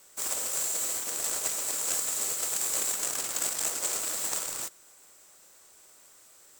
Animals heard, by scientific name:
Leptophyes punctatissima